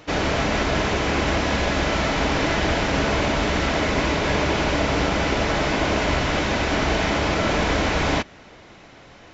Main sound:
fan